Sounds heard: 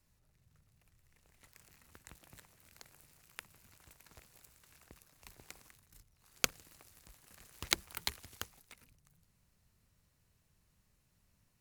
crack, crackle